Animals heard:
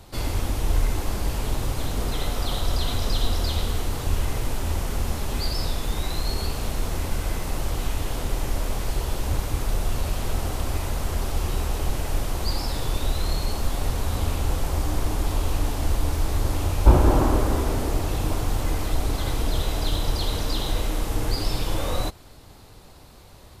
Eastern Wood pewee, Ovenbird, Red-eyed Vireo